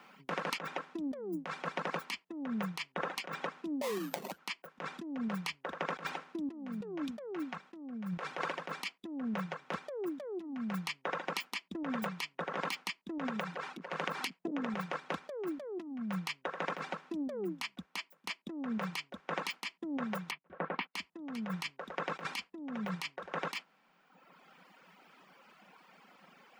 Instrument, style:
drum kit, latin